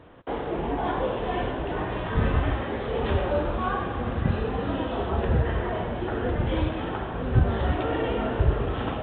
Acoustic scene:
crowded indoor